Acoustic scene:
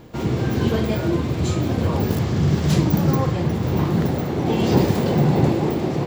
subway